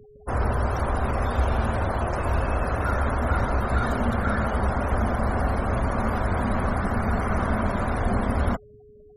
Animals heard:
American Crow